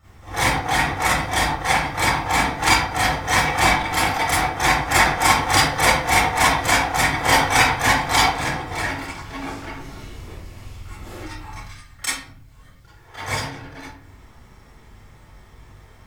Recently we purchased a scale from IKEA, when we finally got around to using it we realized that it must be off, as I do not weigh 240 lbs. As we did not have a receipt, or the desire to drive 2 hours to return a $10 scale the only course of action left to me was to take the damn thing apart and record its insides. (What else?)
I recorded and edited together around 7 and a half minutes of various configurations and performances of me making some sort of repetitive, engine-like sound. I can foresee myself using these sounds for an old-timey engine or car .
engine, model-t, cheap